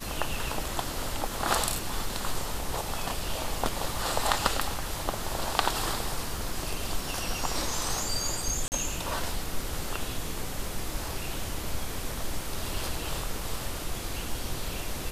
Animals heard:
Black-and-white Warbler, Red-eyed Vireo